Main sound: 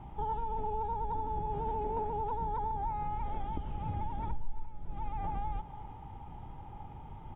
mosquito